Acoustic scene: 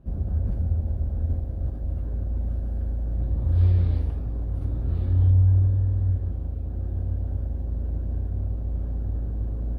car